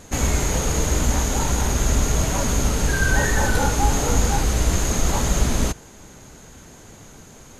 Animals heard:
Long-tailed Manakin